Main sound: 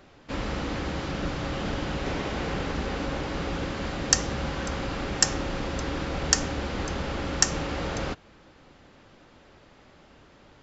valve